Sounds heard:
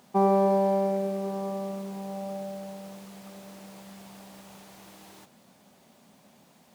bowed string instrument, musical instrument, music